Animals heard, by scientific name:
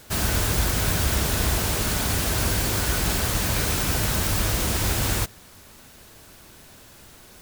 Parnassiana parnassica